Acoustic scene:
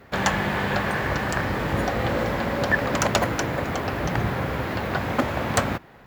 residential area